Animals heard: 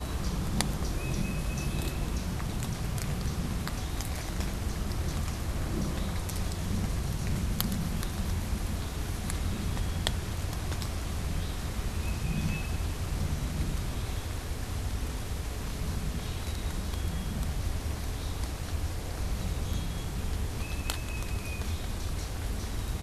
Black-capped Chickadee, Tufted Titmouse, unidentified bird